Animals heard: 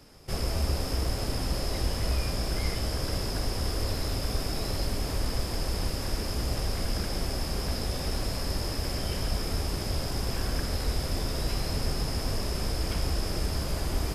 Blue Jay, Common Grackle